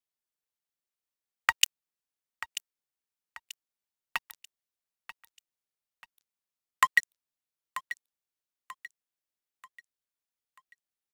Drops of water falling at a relatively slow rate into a 2-cup glass measuring container with some water accumulated in it. Some background noise remains but has been reduced to a low level -- just add your own filtering and ambience or reverb. Seamless loop.